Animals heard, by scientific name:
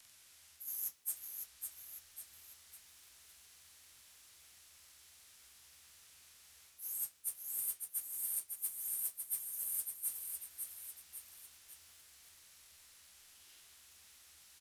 Barbitistes ocskayi